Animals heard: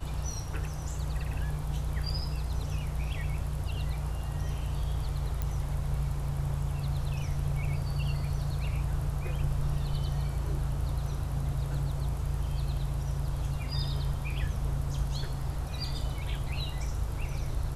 American Goldfinch, American Robin, Gray Catbird